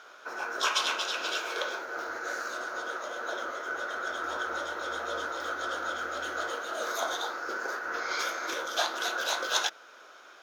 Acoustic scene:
restroom